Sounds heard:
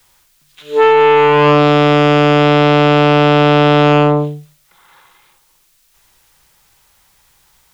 wind instrument and woodwind instrument, musical instrument, music